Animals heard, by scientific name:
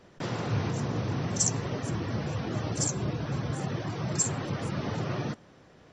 Eupholidoptera schmidti